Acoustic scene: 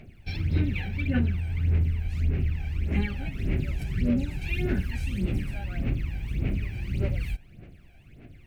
bus